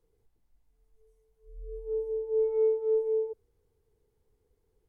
a recording of playing on a glass with a zoom recorder
crystal, glass, mystic, singing